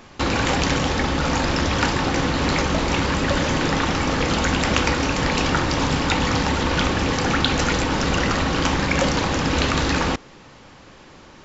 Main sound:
pump